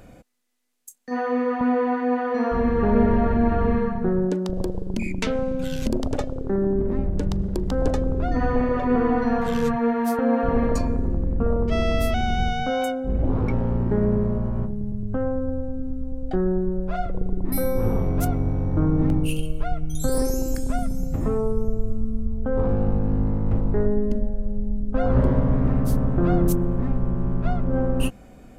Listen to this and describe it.
Paranoia landing 1
This was originally a project for a class were I used a MIDI controller to input controller messages into a Korg NSR5 synthesizer. This is what I came up with it's all done with sliders and knobs. Enjoy!